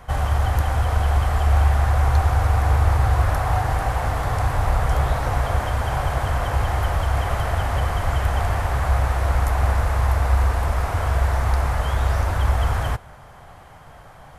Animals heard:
Northern Cardinal